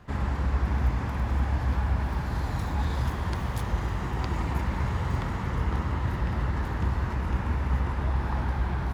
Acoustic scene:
street